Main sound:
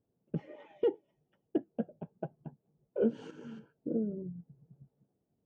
laughter